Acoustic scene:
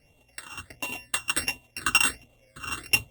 kitchen